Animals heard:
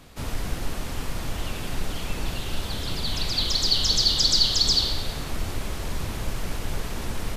Ovenbird, Scarlet Tanager